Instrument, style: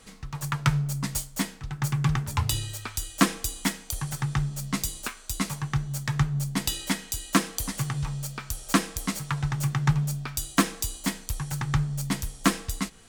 drum kit, latin